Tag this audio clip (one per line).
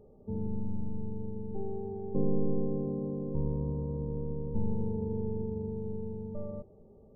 soundscape
dark
electric-piano
ambient
deep
musical
bass